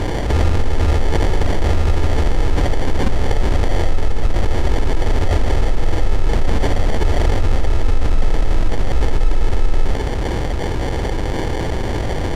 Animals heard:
Magnolia Warbler, Pileated Woodpecker, Red-eyed Vireo